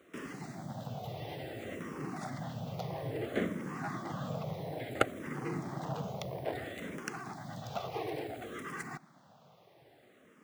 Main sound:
mosquito